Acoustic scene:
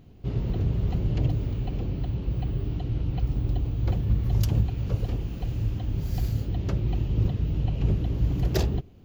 car